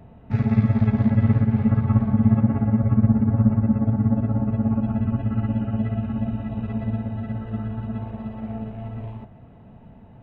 A synth texture.
pad, synth, texture